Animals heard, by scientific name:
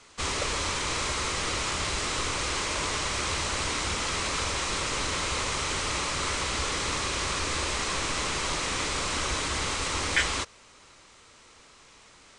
Boana bischoffi